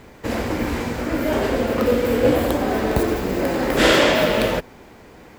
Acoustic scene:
subway station